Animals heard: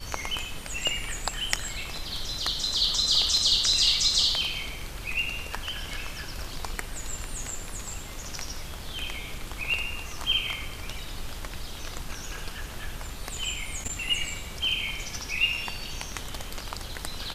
American Robin, Black-capped Chickadee, Black-throated Green Warbler, Blackburnian Warbler, Ovenbird, Red-eyed Vireo, Yellow Warbler